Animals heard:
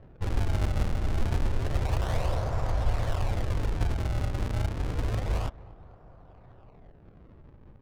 American Crow